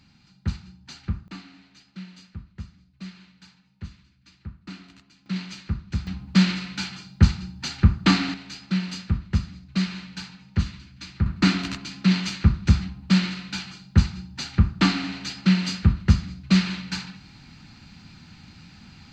slow simple drum loop.
drum, drumloop, drums, slow